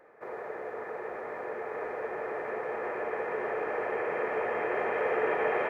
Reverse Cymbal Crash Sweep
A fairly simple effect made by taking a cymbal crash, adding loads of reverb, bounce/export back into DAW and then reverse the sample. Thus creating a reverse reverb effect. I also added a little delay on the end of this sample for extra effect.
Build, Crash, Cymbal, Reverse, Riser, Sweep